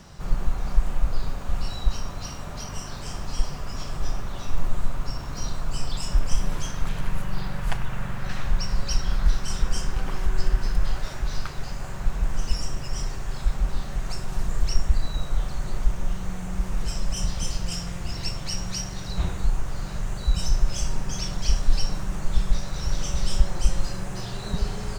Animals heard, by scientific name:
Amphipsalta zelandica